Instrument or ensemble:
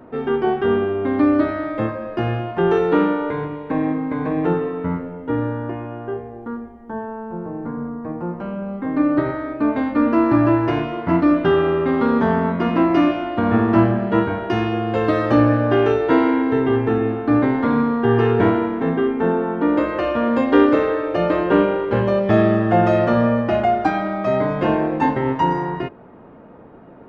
solo piano